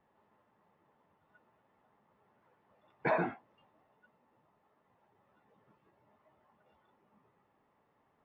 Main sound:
cough